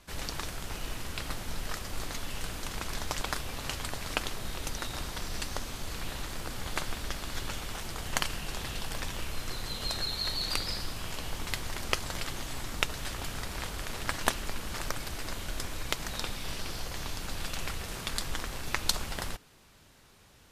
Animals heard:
Black-throated Blue Warbler, Blackburnian Warbler, Yellow-rumped Warbler